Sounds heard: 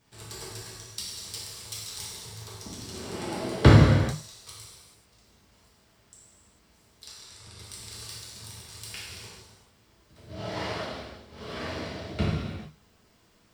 keyboard typing, wardrobe drawer open close